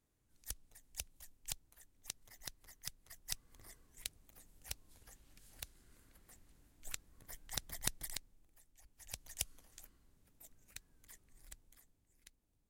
Recorded with: Zoom H6 (XY Capsule)
Asmr of a scissor being opened and closed with high gain.